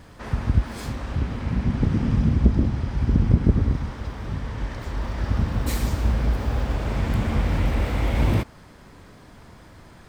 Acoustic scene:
street